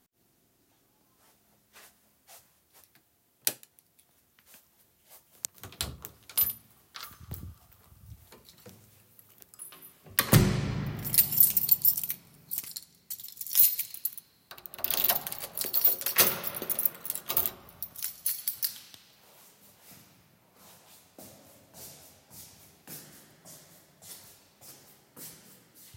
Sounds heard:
door open close, footsteps, keychain, light switch